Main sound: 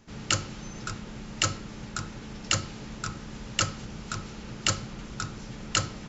valve